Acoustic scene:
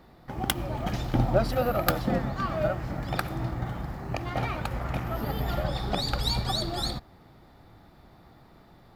park